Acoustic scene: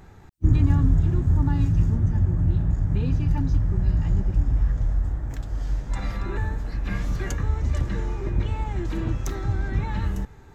car